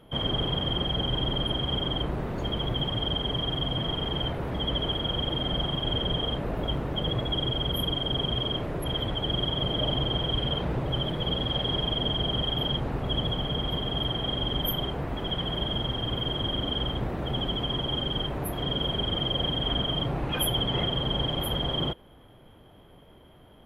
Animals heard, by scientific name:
Teleogryllus commodus